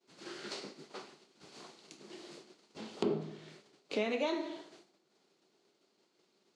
phone ringtone bell
iPhone bell ringtone, recorded close and in a hard surface area.
Recorded on H4N Zoom